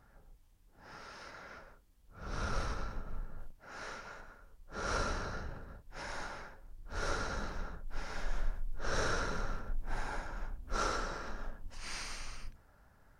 Man breathing - 3
A man breathing deeply.
Recorded with an Alctron T 51 ST.
{"fr":"Respiration Masculine - 3","desc":"Un homme respirant profondément.","tags":"respiration masculine homme humain corps efforts sport"}
body, human, sport, efforts, breathing, man, masculine